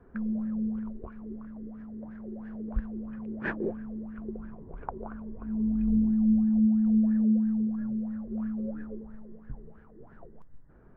It's a sound of a magnetic portal and the rattle of a man at the morning, it's like if you are under water surrounded by strange creatures .
I put a strong echo and I used wahwah effect, reverse the track and slowed the speed.
Typologie de Pierre Schaeffer : continu complexe X
Analyse morphologique des objets sonores de Pierre Schaeffer :
1- Masse: Son "cannelés", mélange de nœuds (sons complexes) + et de sons toniques (on endend des "hauteurs")
2- Timbre harmonique: Acide
3- Grain: le son paraît rugueux
4- Allure: Allure vivante (Les oscillations sont mues par une périodicité souple et révélant un agent vivant)
5- Dynamique : Douce et graduelle
6- Profil mélodique: variation scalaire, avec une séparation nette
7- Profil de masse : premier son en continu, deuxième son avec différentes hauteurs